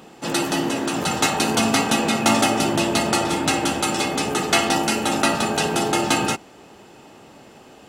flagpole line hitting pole in wind
flagpole, metal, wind